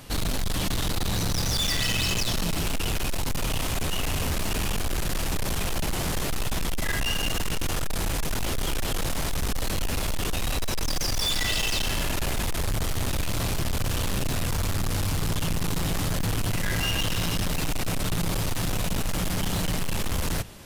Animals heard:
American Robin, Chestnut-sided Warbler, Eastern Wood pewee, Ovenbird, Red-eyed Vireo, Wood Thrush